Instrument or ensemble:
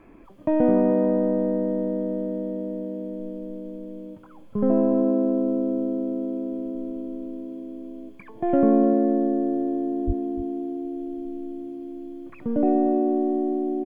electric guitar